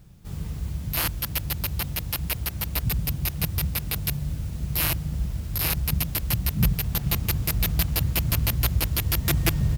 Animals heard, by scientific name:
Kikihia muta